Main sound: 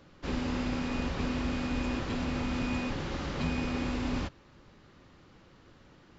slide rail